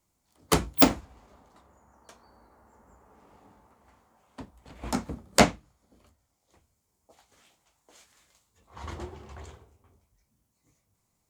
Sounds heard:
wardrobe drawer open close, window open close